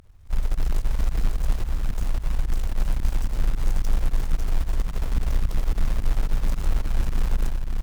Off an ipod touch field recording of muffled ferry engine, people talking in the passenger lounge